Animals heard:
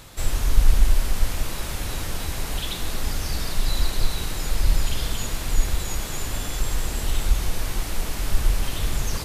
Mountain Chickadee, Western Tanager, Yellow-rumped Warbler